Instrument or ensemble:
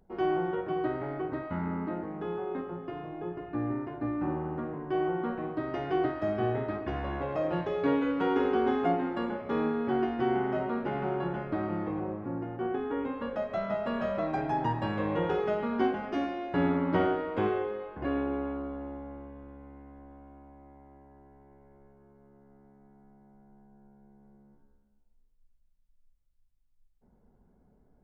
solo piano